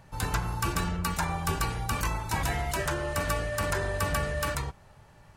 Virtual Koto, Shamisen and Shakuhachi VST by ShamiKoto (Festa In Autumn, Folk Okinawa)
Audio Sample: 'Festa In Autumn' (Folk Okinawa) testing Virtual Koto, Shamisen and Shakuhachi VST presets with ShamiKoto and DAL Flute